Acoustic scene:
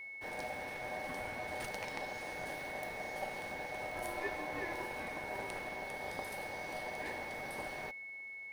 residential area